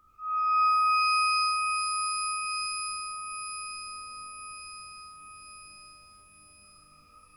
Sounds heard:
wind chime, chime, bell